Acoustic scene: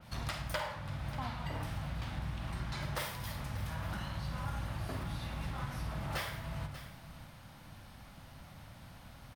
restaurant